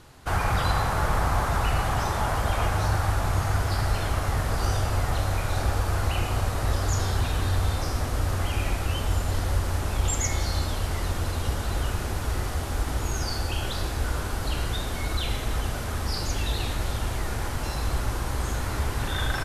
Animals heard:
Black-capped Chickadee, Gray Catbird, unidentified bird